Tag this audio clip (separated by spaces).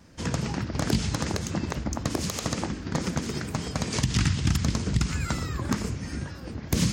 ambience celebration crowd field-recording fireworks Kansas outdoors people sfx stereo Wichita